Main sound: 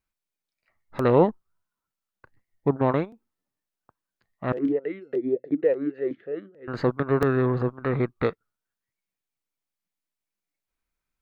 cough